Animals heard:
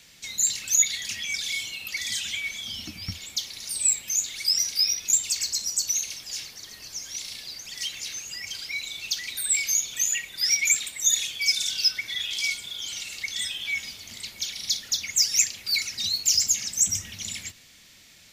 Amethyst Sunbird, White-browed Robin-Chat